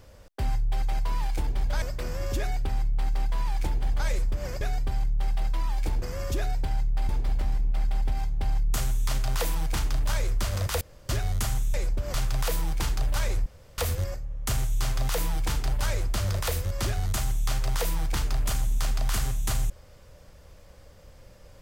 Hip-hop 165 bpm
This track was made in FL studio DAW, hopefull, rythmical, punping music with some voice chants. It will be good for some comedy episodes, winning fragmrnts.
165, bpm, Hip-hop, loop, pumping, track